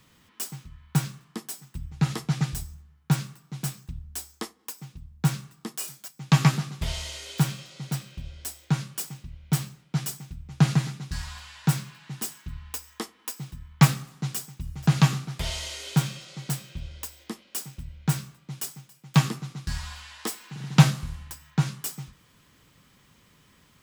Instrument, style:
drum kit, funk